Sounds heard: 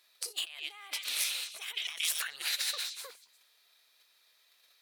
laughter, human voice